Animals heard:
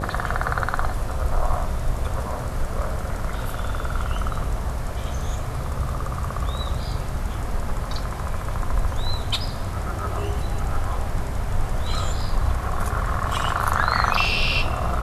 Common Grackle, Eastern Phoebe, Red-winged Blackbird, unidentified bird